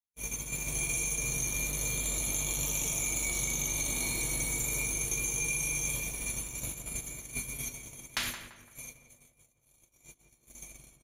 this is the sound of the rattling sound of a metal spoon inside a mug on a water bottle on a drinking cooler.